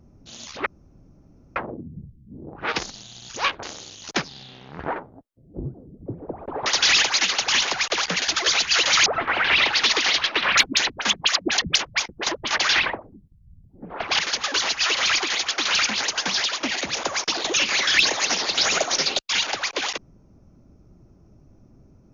big bug bent
circuit, bug, bending